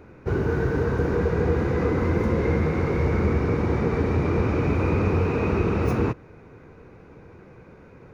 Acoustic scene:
subway